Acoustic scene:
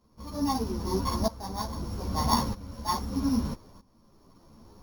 bus